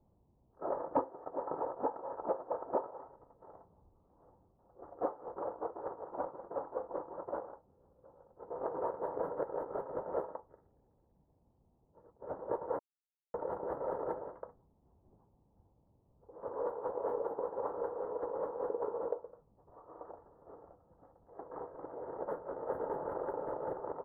money shaken in bucket
Change shaken in a bucket. Perfect if you need a charity sfx. Recorded with a Zoom H1. Neutral background.
Money, shake, bucket